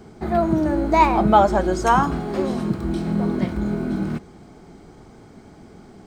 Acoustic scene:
restaurant